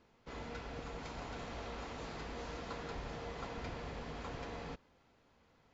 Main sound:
fan